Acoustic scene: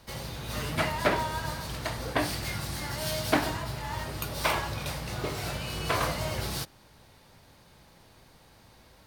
restaurant